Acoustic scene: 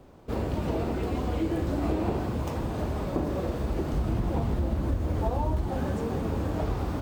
subway station